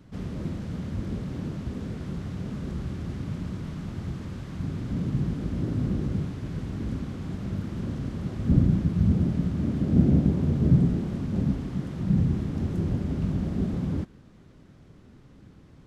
Nagranie wykonane podczas burzy nad Warszawą 19 lipca 2015 roku z użyciem włochacza zasłaniającego mikrofony.